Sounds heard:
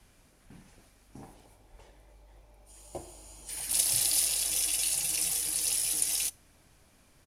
footsteps, running water